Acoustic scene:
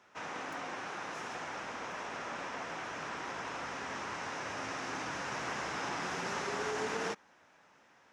subway station